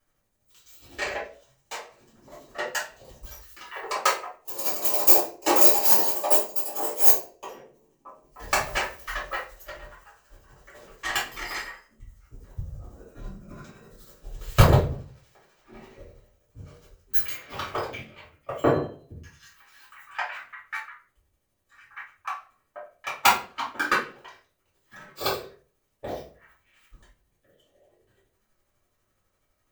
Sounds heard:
cutlery dishes, wardrobe drawer open close